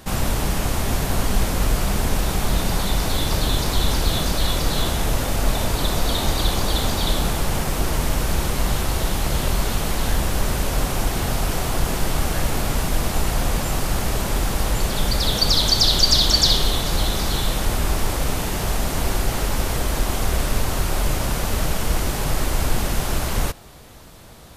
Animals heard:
Ovenbird